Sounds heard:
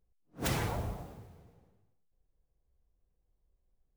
whoosh and swoosh and swish